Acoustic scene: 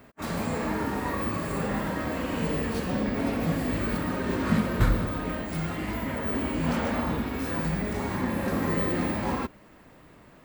cafe